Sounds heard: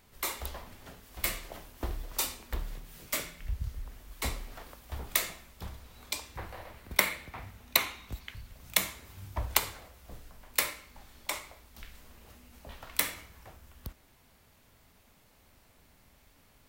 footsteps, light switch